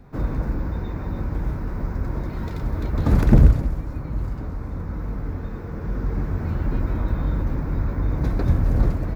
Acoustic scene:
car